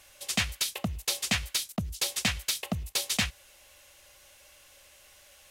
Funky House 1 128
A drum loop in the style of funky house at 128 beats per minute.